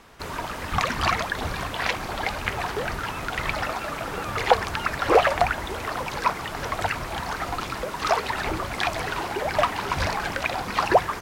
08.Mealt-Loch
Calm atmospheric recording on the banks of Loch Mealt. Gentle waves splashing on the rocks, breeze, passing cars, seagulls.
lake, loch, splashing, water, waves